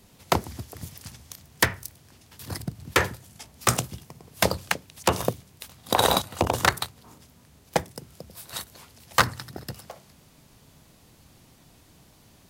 Feild-recording, Wind, Water, Fire, Earth.
Feild-recording, Fire